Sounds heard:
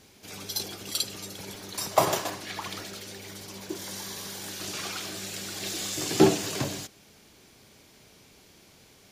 cutlery dishes, microwave, running water